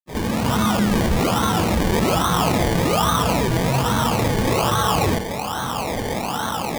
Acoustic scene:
subway